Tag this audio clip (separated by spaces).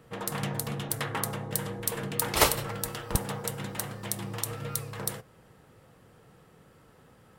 France Pac